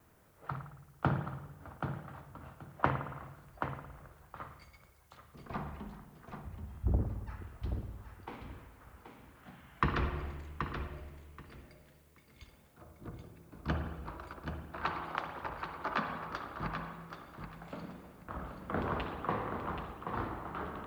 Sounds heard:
door open close, footsteps, keychain